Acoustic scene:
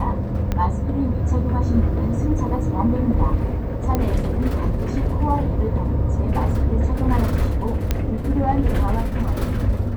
bus